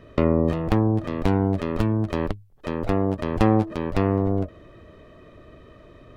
Nylon pick, nylon strings, silent acoustic guitar from yamaha, slight muting, 110bpm, no processing.
Yamaha SLG130NW -> PlanetWaves cable -> focusrite saffire pro 14 (Instr input) -> Logic Pro X.
acoustic, classical, clean, nylon, unprocessed